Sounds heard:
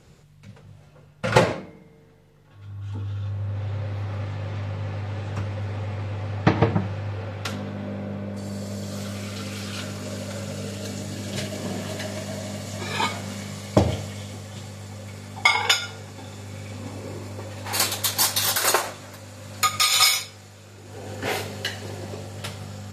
cutlery dishes, microwave, running water, wardrobe drawer open close